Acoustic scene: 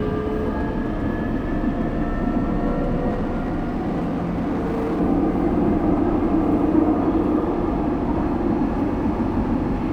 subway